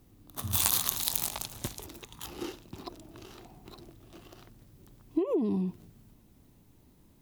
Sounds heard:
chewing and mastication